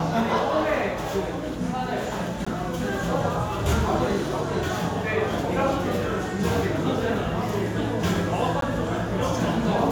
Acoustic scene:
restaurant